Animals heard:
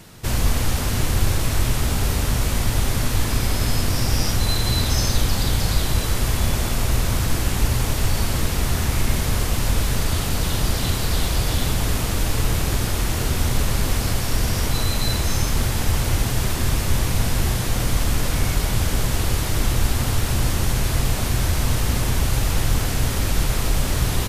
Black-capped Chickadee, Black-throated Green Warbler, Ovenbird